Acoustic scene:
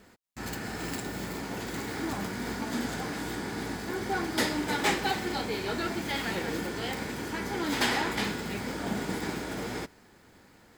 cafe